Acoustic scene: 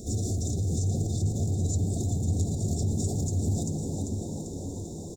car